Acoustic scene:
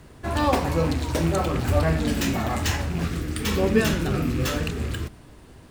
restaurant